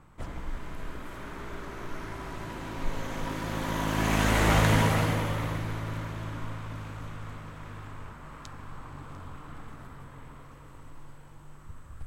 Car Fiat Punto pass by
a single Fiat Punto 1200 cc passing by